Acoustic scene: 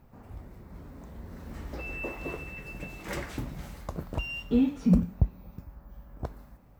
elevator